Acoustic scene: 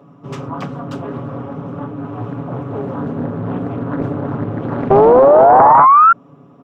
bus